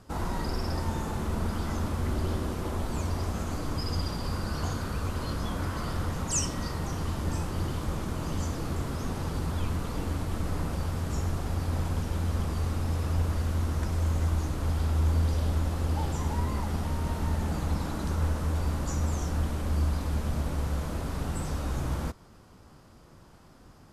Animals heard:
Blue-gray Tanager